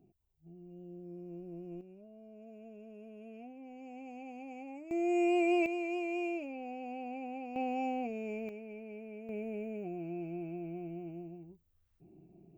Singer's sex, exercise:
male, arpeggios